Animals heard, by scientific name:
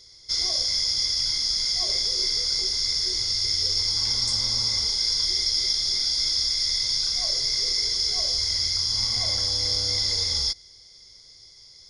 Physalaemus cuvieri